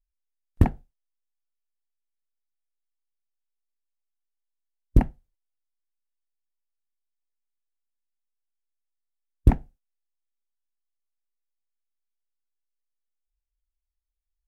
Falling Book
falling, ground, boing, cartoon, books, book, fall